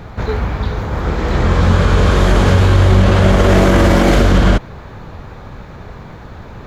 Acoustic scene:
street